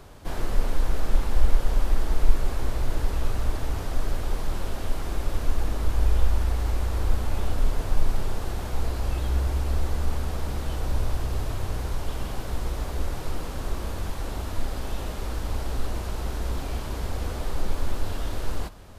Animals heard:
Red-eyed Vireo